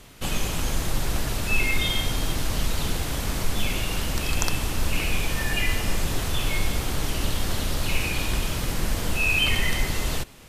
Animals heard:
American Robin, Black-and-white Warbler, Ovenbird, Wood Thrush